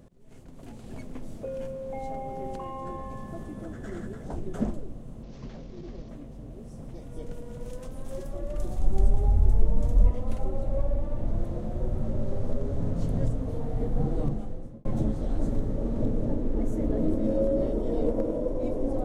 Vancouver sky train
fx, sound